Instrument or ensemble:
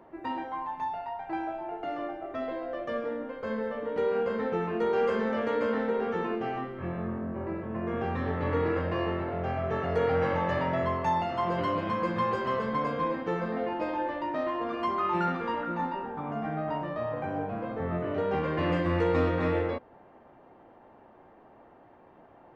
solo piano